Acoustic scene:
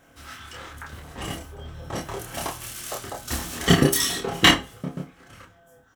kitchen